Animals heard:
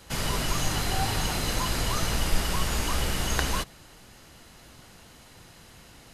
Common Pauraque